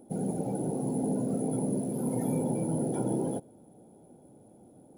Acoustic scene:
elevator